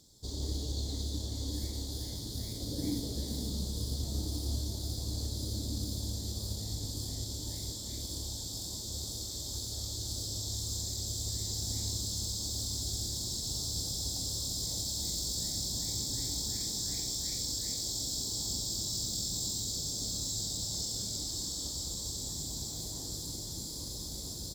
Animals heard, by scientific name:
Neocicada hieroglyphica